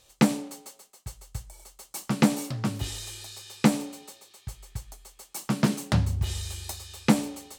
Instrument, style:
drum kit, rock